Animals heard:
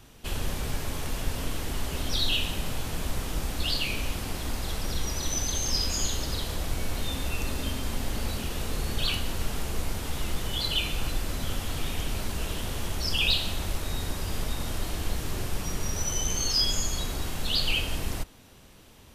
Black-throated Green Warbler, Eastern Wood pewee, Hermit Thrush, Ovenbird, Red-eyed Vireo